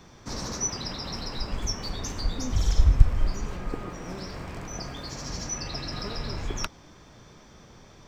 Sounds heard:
bird, wild animals, animal